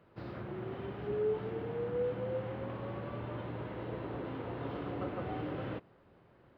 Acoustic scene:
subway